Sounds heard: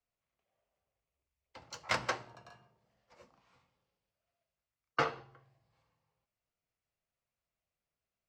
cutlery dishes, microwave